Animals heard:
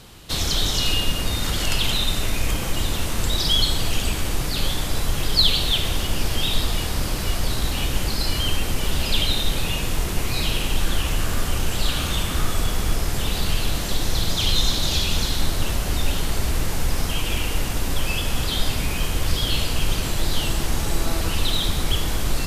Blackburnian Warbler, Blue-headed Vireo, Hermit Thrush, Ovenbird, Red-breasted Nuthatch, Red-eyed Vireo